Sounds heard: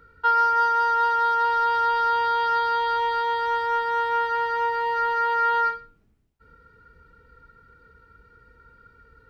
wind instrument and woodwind instrument, musical instrument, music